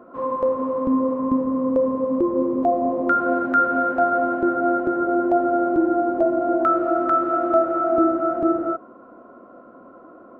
MH-Arp
ambient, arpeggio, loop, space, synth